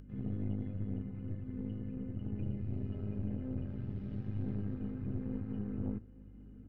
cine background10
spooky, deep, music, soundscape, space, film, ambience, ambient, mood, sci-fi, pad, scary, background, movie, dark, hollywood, atmosphere, thiller, suspense, dramatic, drone, thrill, drama, trailer, horror, cinematic, background-sound